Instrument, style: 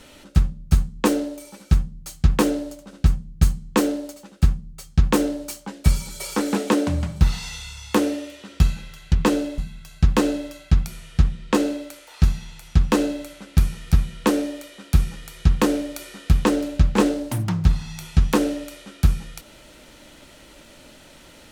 drum kit, rock